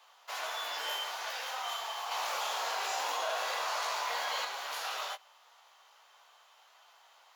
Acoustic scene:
subway station